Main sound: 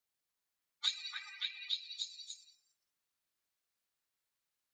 sigh